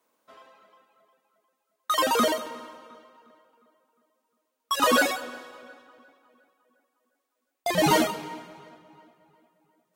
This is pack is comprised of short sound FX with an "old school" touch. I was trying to create some fx, but it turned out this pack sounds too cheerful for my project. Maybe you could find some sound of your interest in it.